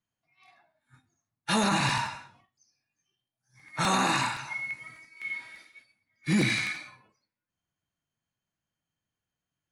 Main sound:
sigh